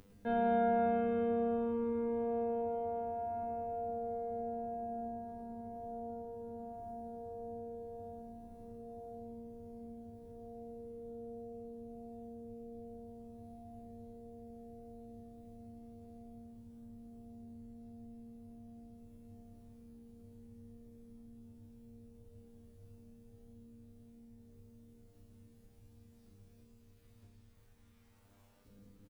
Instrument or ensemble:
grand piano